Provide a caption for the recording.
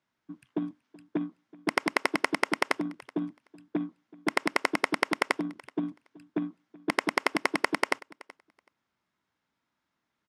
RIVIERE Anna 2017-2018-Aliens War
To create this sound, I recorded myself taping on my computer keyboard. Then with Audacity I reduced the ambiant sound and I isolated two sounds that were completely different. Then I decided to associate both of them. One remembered me the sound of the plastic games when someone pulled the trigger. And the other one sounded as if there was a notification on a computer.
So, I copied the first sound several times and I added the other sound after it. In order to create a rhythm I added some silence and I repeated the second sound three times. I also modified the low and high sounds to make sure that one sound was louder than the other.
This association made me think of a plastic guns struggle. It reminds me of the aliens war with weird sounds that come from galactic arms.
Typologie/morphologie de P. Schaeffer
Descriptif : Ici on entend à trois reprises des impulsions toniques (N’) avant que ne se fassent entendre plusieurs impulsions complexes (X") répétées.
galactic, science-fiction, war, aliens, toys, guns, fighting, plastic